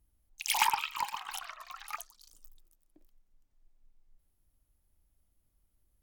Water being poured, with a small drip in the background right at the end.
Liquid, aqua, bottle, filling, fluid, pour, pouring, splash, stream, trickle, water